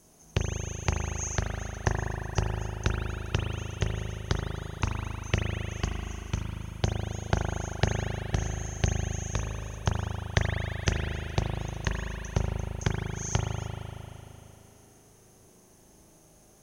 RFH Percussion 1
A collection of samples/loops intended for personal and commercial music production. For use
All compositions where written and performed by
Chris S. Bacon on Home Sick Recordings. Take things, shake things, make things.
piano, acapella, samples, Folk, acoustic-guitar, rock, percussion, drums, harmony, Indie-folk, loops, bass, beat, free, vocal-loops, synth, loop, original-music, guitar, whistle, drum-beat, melody, voice, looping, indie, sounds